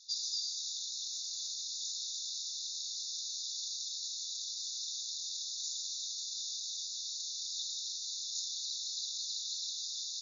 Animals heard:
Ovenbird, Red-eyed Vireo, Yellow-rumped Warbler